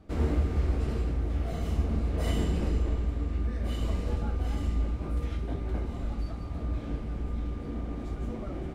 subway ueno asakusa
On the Ginzo Subway Line in Tokyo, taking the train from Ueno to Asakusa (making two stops). Platform ambiance is before and after the train ride.
Recording made on 23 July 2009 with a Zoom H4 recorder. Light processing done with Peak.
station, shimbashi, subway, asia, japan, platform, tokyo, train